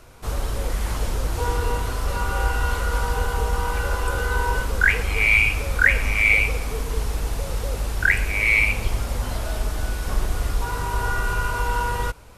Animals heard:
Red-eyed Dove, Slate-colored Boubou